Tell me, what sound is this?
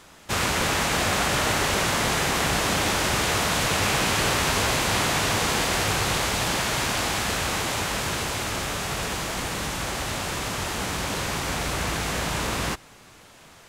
Wind In Woodland
A stereo field-recording of quite a strong wind blowing through a deciduous woodland (ca 20-25 mph).Rode NT4 + Blimp > FEL battery pre amp > Zoom H2 line in.
forest, leaves, woods, woodland, stereo, xy, wind, field-recording, trees, wind-on-trees